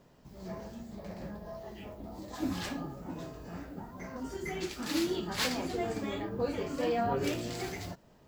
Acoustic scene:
crowded indoor